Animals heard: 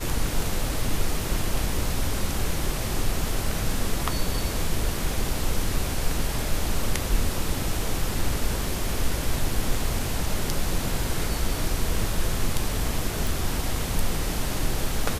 Black-throated Green Warbler